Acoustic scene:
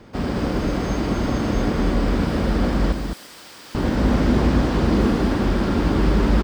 residential area